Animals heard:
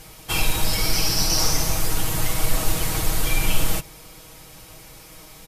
American Robin, Black-throated Blue Warbler